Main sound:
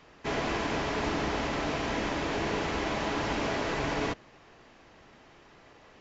fan